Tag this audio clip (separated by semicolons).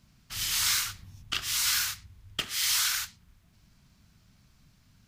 broom; sweeping; OWI